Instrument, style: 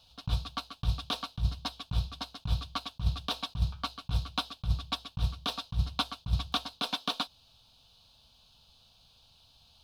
drum kit, rock